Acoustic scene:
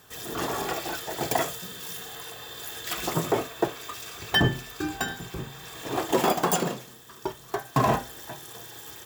kitchen